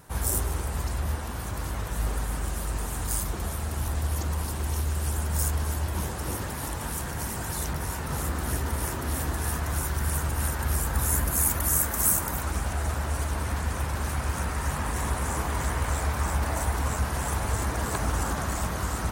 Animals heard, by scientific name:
Chorthippus mollis